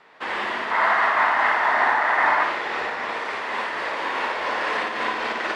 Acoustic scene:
street